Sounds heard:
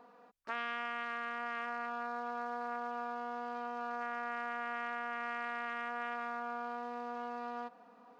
trumpet, brass instrument, musical instrument, music